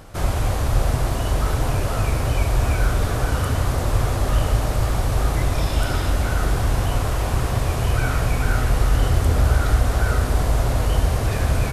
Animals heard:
American Crow, Tufted Titmouse